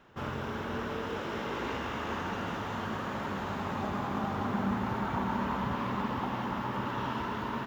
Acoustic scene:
street